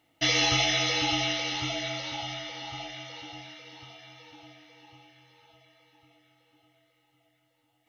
Result of a Tone2 Firebird session with several Reverbs.
atmosphere, ambient, reverb, dark, water, cave